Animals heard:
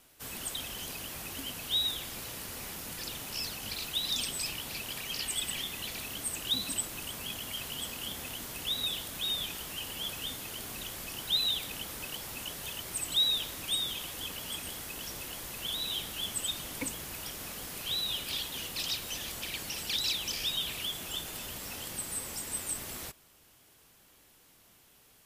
Red-backed Scrub-Robin, Yellow-breasted Apalis